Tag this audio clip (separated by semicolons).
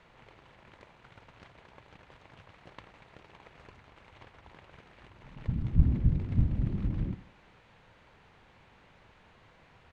4060; Ambi; Ambiance; binaural; DPA; Florida; NAGRA-SD; reverb; sail; tent; thunder; valley